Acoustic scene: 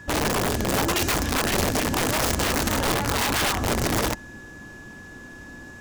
crowded indoor